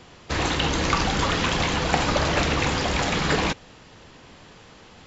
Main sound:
pump